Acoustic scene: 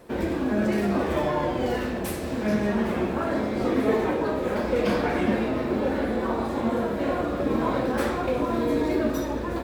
crowded indoor